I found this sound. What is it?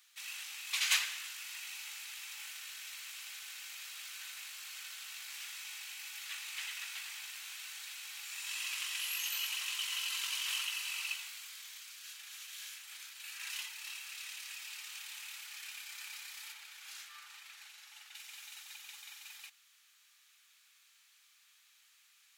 A bulldozer working on the street, recorded with MXL Cube Drum microphone -> Focusrite 2i4.